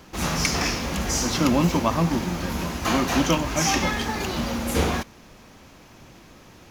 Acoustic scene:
restaurant